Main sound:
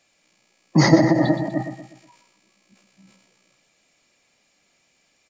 laughter